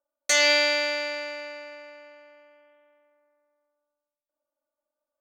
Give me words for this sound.
I processed the samples from Kawai K1 ,using Paulstretch (Audacity) and looped them.